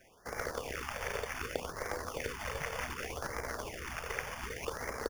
Water from bathtap
flowing, water